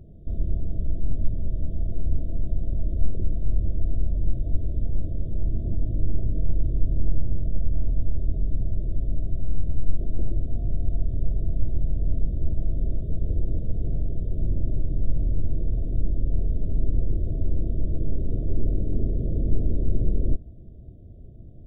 For best experience, make sure you:
* Don't look at the sound waves (the sound display) at all!
* Is in a pitch-black, closed room.
* For ultra feeling, turn up the volume to 100% and set the bass to maximum if you have good speakers! Otherwise put on headphones with volume 100% (which should be high but normal gaming volume).
* Immerse yourself.
Space Atmosphere 04 Remastered
This sound can for example be used in action role-playing open world games, for example if the player is wandering in a wasteland at night - you name it!
If you enjoyed the sound, please STAR, COMMENT, SPREAD THE WORD!🗣 It really helps!
More content Otw!